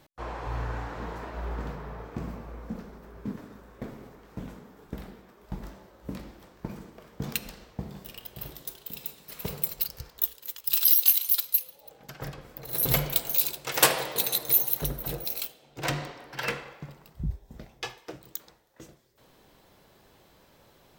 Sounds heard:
door open close, footsteps, keychain